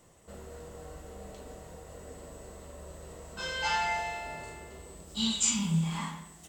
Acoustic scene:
elevator